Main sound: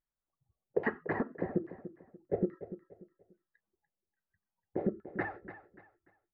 cough